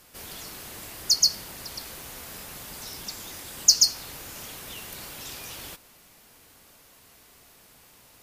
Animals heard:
Mariqua Sunbird